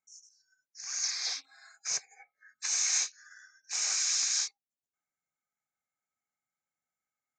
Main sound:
sniff